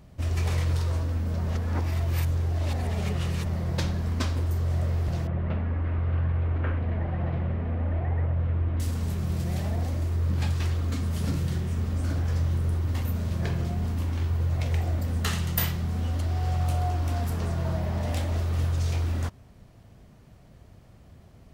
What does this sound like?
Sound mixed for the podcast Made Up Talk show.